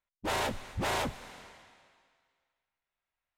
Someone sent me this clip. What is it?
DnB&Dubstep 003
DnB & Dubstep Samples
drumstep, bass, dubstep, drumandbass, dnb